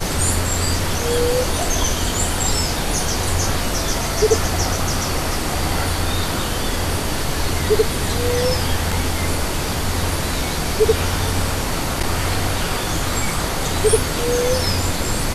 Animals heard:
Andean Motmot, White-tipped Dove, unidentified bird